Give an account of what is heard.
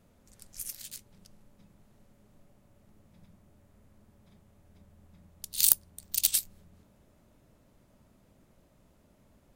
Handling Coins 3
money, coins, hands